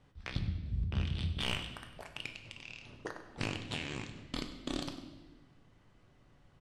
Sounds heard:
fart